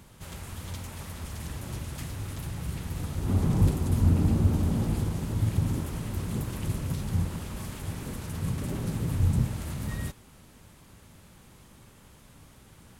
Thunderstorm Rain 2
Storm from my balcony.
shower, raining, rainy, thunder, overcast, thunder-storm, rain, thunder-shower, thundershower, storm, lightning, thunderstorm, weather